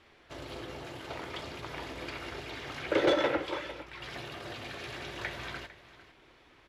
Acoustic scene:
kitchen